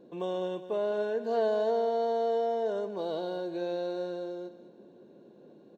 Vocal-GMPDMG
This is a very short phrase for a Hindustani raag that I recorded for my audio signal processing class. The notes are far from perfect but they should be the equivalents of F3 F# G# A# F# F.
Classical, Indian, Khamaj, Raag, Vocal